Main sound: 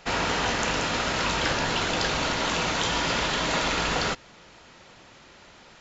pump